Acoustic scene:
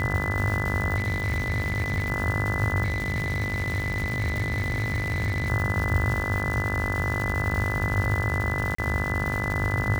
car